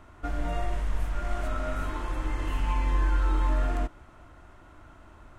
Organ grinder paris1
Here is a street organ recorded in Paris from my 5th. floor balcony on rue Boursault. Very ambient, with reverberation between the buildings but a lovely real space. These sounds worked great in a recent film I worked on recently. They need some cleaning up. There is wind, etc... It's up to you.
de, paris, organ-grinder, field-recording, barbarie, orgue, street-organ